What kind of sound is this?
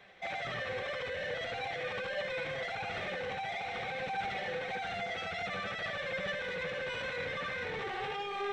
Chopped up pieces of a guitar solo stripped from a multritrack recording of one of my songs. Rogue electric strat clone through Zoom guitar effects.